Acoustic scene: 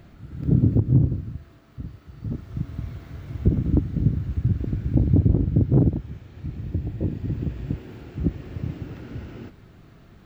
residential area